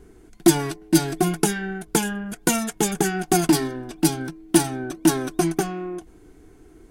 toy guitar playing
A pack of some funny sounds I got with an old toy guitar that I found in the office :) Hope this is useful for someone.
Gear: toy guitar, Behringer B1, cheap stand, Presonus TubePRE, M-Audio Audiophile delta 2496.
cartoon, guitar, string, toy, toy-guitar